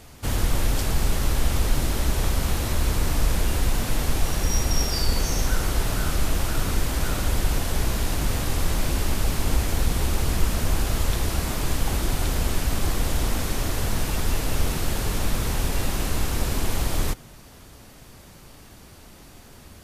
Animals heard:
American Crow, Black-throated Green Warbler